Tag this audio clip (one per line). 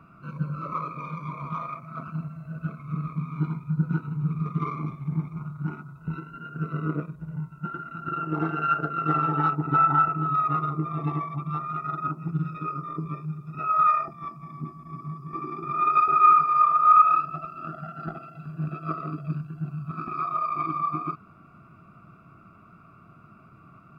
sci-fi
sound-effect
generative
electronic
alien
experimental
processed